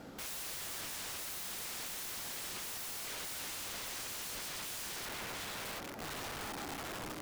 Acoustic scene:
cafe